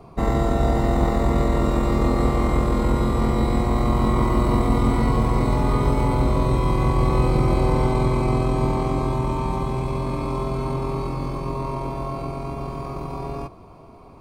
Dark Shepard Tone 3
Endlessly rising Shepard tone created on Renoise DAW with the help of "mda Shepard" and few other modifications were applied. May be applied to intense action or horror scenes in movies or videos...
movie, shepard, renoise, thrill, creepy, sinister, glissando, scary, ascending, intense, film, ost, zimmer, dark, soundtrack, phantom, suspense, atmosphere, fear, anxious, hans, trippy, spooky, tone, horror, risset, drone, rising, haunted